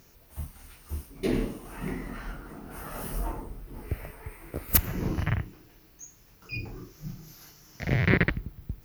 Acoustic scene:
elevator